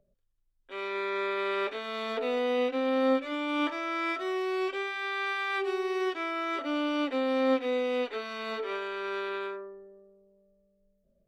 Violin - G major
Part of the Good-sounds dataset of monophonic instrumental sounds.
instrument::violin
note::G
good-sounds-id::6295
mode::major
violin, scale, Gmajor, good-sounds, neumann-U87